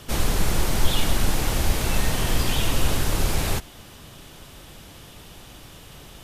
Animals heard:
Red-eyed Vireo